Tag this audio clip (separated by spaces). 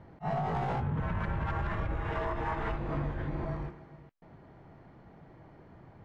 game metallic transformer abstract moves morph glitch transition organic drone dark transformation futuristic hit impact opening woosh destruction cinematic